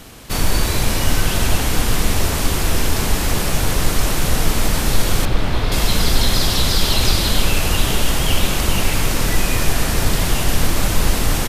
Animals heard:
Black-throated Green Warbler, Ovenbird, Scarlet Tanager, Wood Thrush